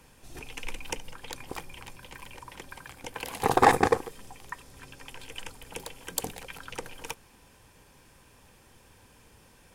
Brewing coffee, with the hiss and gurgles
coffee, brew, java